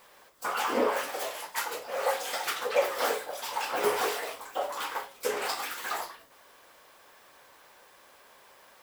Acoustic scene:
restroom